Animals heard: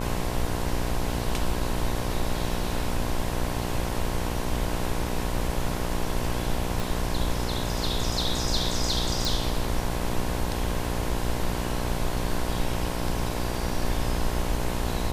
Ovenbird, Winter Wren